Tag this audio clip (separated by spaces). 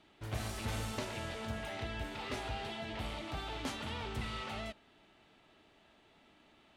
solo bigband orchestra guitar